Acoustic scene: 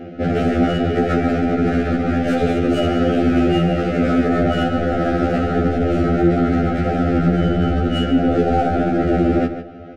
subway station